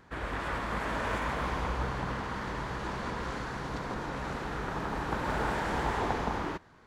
Berlin Urban Sounds - Tram and Cars
Standing at S Bhf Greifswalder Str while waiting for the Tram.
Recorded with a Zoom H2.